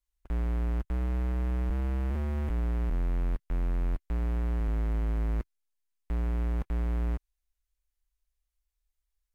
Target Lock 150 Beep
A target lock beep (in my mind similar to the beeps heard in the Death Star strategy session in Star Wars) playing at 150 BPM.
beep, console, HUD, laser, Lock, Sci-fi, ship, space, star, Target, Urgent, wars